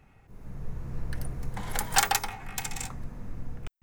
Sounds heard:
coin (dropping), domestic sounds and home sounds